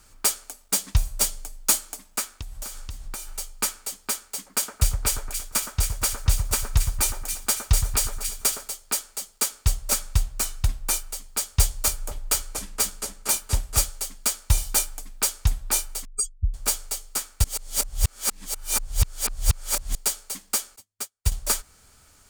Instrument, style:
drum kit, neworleans